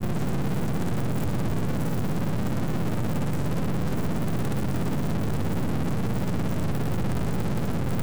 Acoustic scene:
residential area